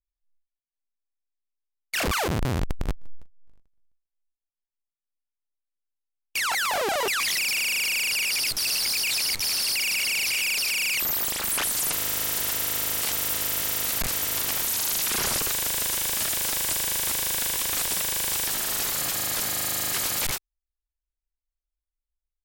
Cyber Noise - GrainSynth
Noise generated with GrainSynth